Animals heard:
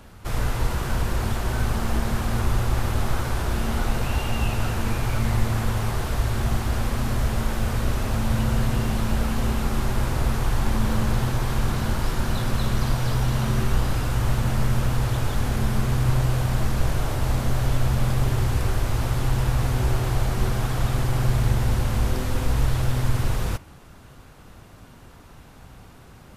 Black-throated Green Warbler, Indigo Bunting, Unknown